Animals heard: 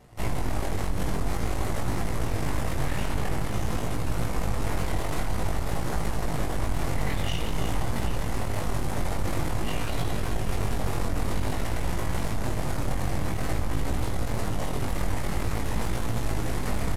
Wood Thrush